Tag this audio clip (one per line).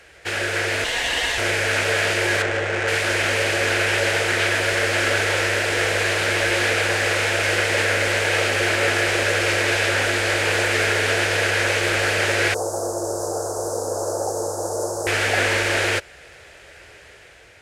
cycle
machine
rinse
soap
wash
washing
washing-machine
water